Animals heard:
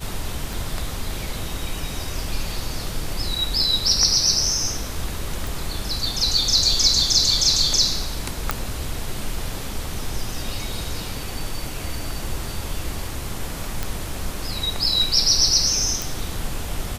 Black-throated Blue Warbler, Chestnut-sided Warbler, Ovenbird, White-throated Sparrow